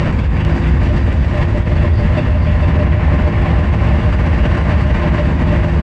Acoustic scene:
bus